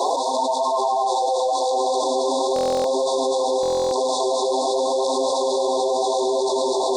Feedback-System-with-distortion 18-Jul-2010
Sound created in Ableton Live by a feedbacking system. Can't remember any details.
The sound is harsher than previous sounds in the pack. I think there is some sort of pitch changing effect and a distortion in the feedback loop.
I played with volumes and effects parameters in realtime to produce this sound.
If trying something like this always place a limiter on the master channel... unless you want to blow your speakers (and your ears) !
Created Jul 2010.